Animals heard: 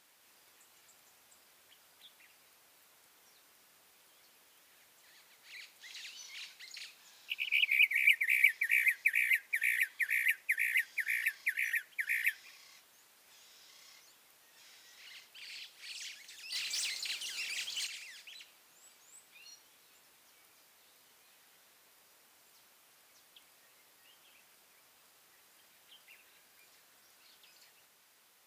Brown-crowned Tchagra, Gray-backed Camaroptera, Ring-necked Dove, White-browed Sparrow-Weaver